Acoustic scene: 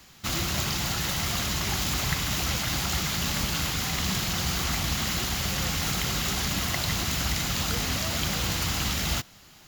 park